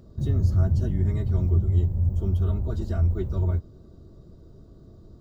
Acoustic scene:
car